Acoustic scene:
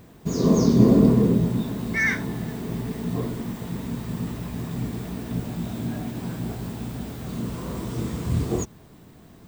park